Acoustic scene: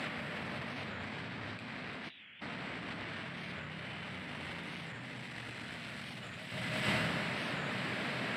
street